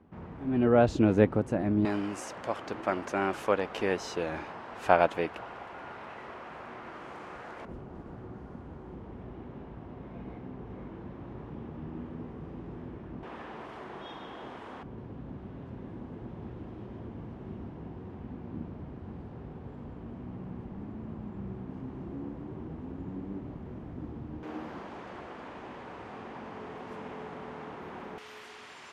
AMB PARIS Porte de Pantin vor Kirche
Ambience, Pantin, Paris, Street